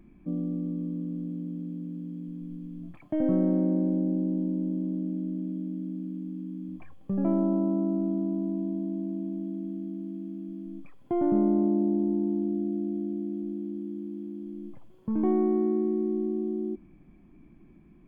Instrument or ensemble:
electric guitar